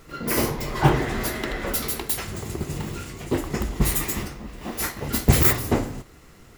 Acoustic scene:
elevator